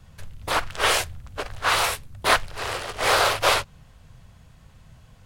Torka skor på matta
The sound of me wiping my shoes on a rug.
rug, shoes, wipe